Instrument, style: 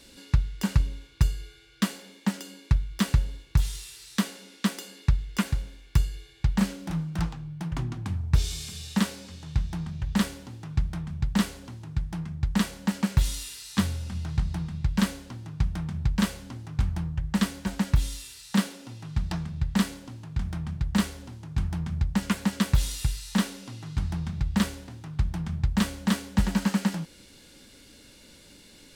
drum kit, rock